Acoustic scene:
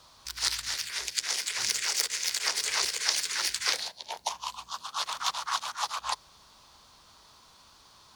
restroom